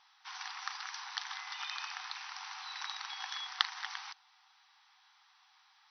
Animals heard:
Black-capped Chickadee, Nashville Warbler, Wood Thrush